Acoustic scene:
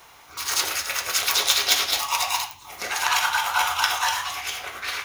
restroom